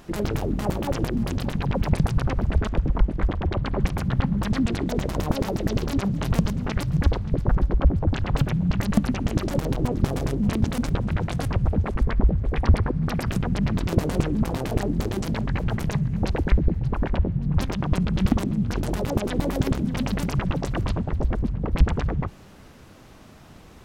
generative modular acid line sequenced with my own custom script that is specialized for non-quantized sort of strings of notes. I mangled the envelope quite a bit though so it just sounds more swingy than anything I guess. Not sure what the BPM would be. Would be better if it were cut up for one-shot sounds maybe